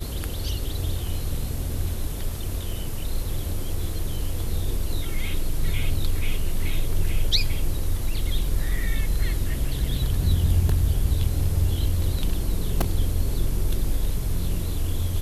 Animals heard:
Erckel's Francolin, Eurasian Skylark, Hawaii Amakihi